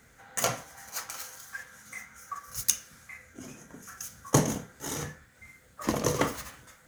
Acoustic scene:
restroom